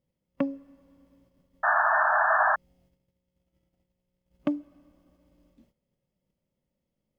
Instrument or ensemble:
electric guitar